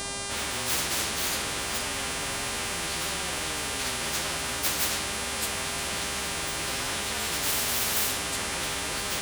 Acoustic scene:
restaurant